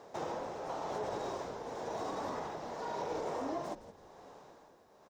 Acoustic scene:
subway station